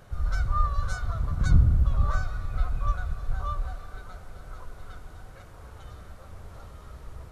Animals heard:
Canada Goose, Tufted Titmouse